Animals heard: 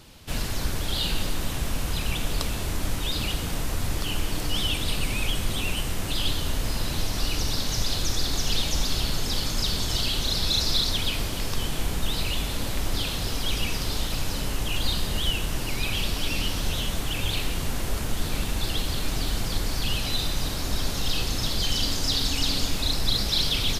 Black-throated Blue Warbler, Eastern Chipmunk, Mourning Warbler, Ovenbird, Red-eyed Vireo, Scarlet Tanager